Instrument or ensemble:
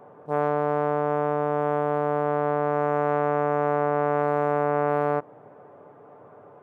trombone